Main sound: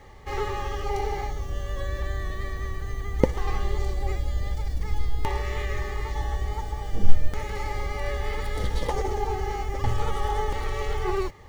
mosquito